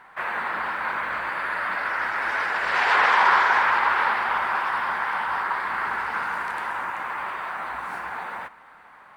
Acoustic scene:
street